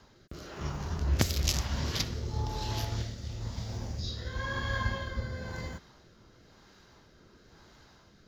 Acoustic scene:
elevator